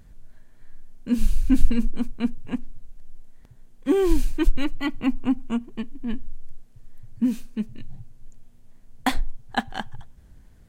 Woman Evil Laughing
girl, creepy, multiple, laughing, evil, maniacal